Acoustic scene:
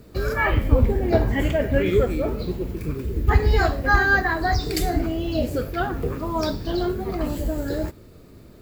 park